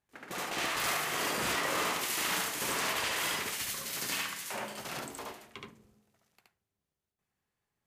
phased multistricken crash
I don't like this version. It doesn't have enough bass. I created it because some nationalist who doesn't recognize the unique identity and sentience of individuals couldn't resample it in standard Hz properties.